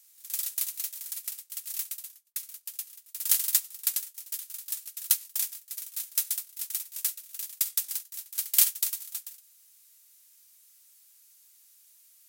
This sample is part of the "Space Drone 3" sample pack. 1minute of pure ambient space drone. Short small noisy bursts. Quite minimal.
space, ambient, drone, reaktor, soundscape